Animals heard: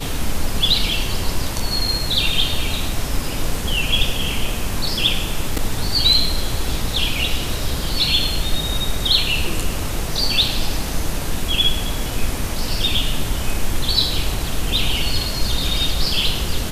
Black-capped Chickadee, Chestnut-sided Warbler, Ovenbird, Red-eyed Vireo